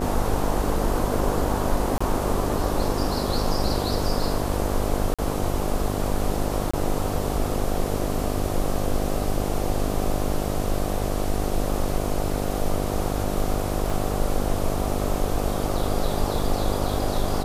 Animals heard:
Common Yellowthroat, Ovenbird